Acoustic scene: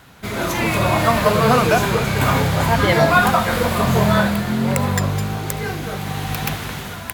restaurant